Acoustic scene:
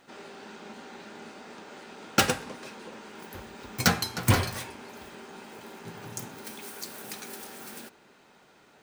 kitchen